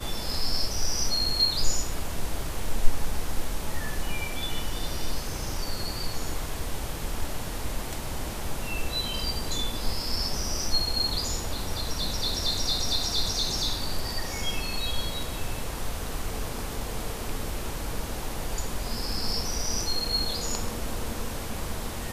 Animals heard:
Black-throated Green Warbler, Hermit Thrush, Ovenbird